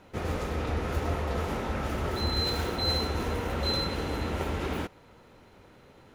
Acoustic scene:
subway station